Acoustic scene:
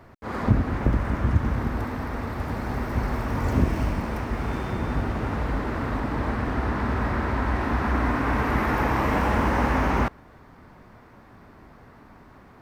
street